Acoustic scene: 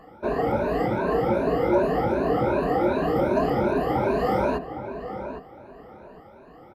crowded indoor